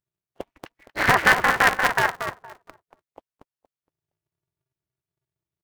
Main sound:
laughter